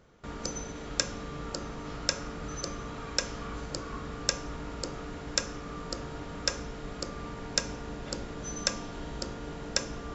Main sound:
valve